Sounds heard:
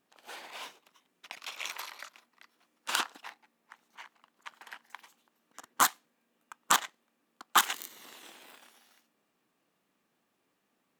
fire